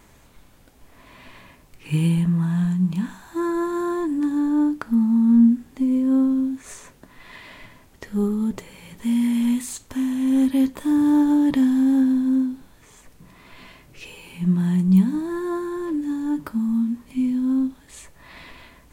Soft lullaby in Spanish. Could suit horror story.